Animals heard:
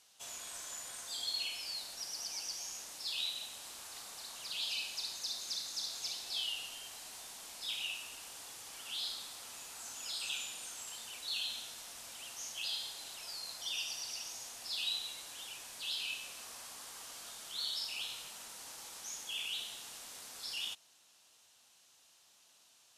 Black-capped Chickadee, Black-throated Blue Warbler, Blackburnian Warbler, Ovenbird, Red-eyed Vireo